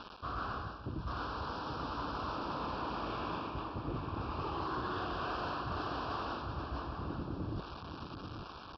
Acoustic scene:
street